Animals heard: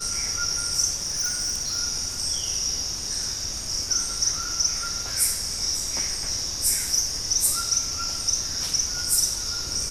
Black-spotted Bare-eye, Gray Antbird, White-throated Toucan